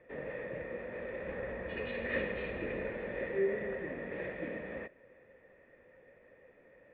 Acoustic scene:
subway station